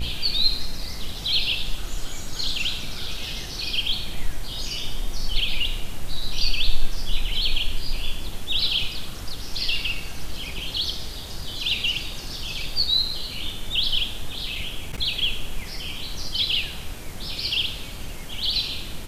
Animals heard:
Black-and-white Warbler, Ovenbird, Red-eyed Vireo, Rose-breasted Grosbeak